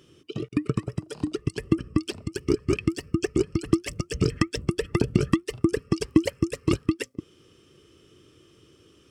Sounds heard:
gurgling, water